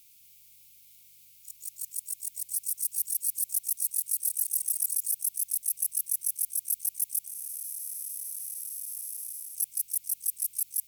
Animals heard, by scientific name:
Pholidoptera stankoi